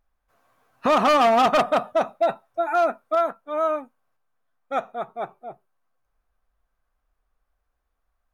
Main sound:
laughter